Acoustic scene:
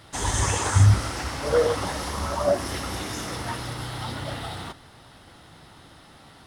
street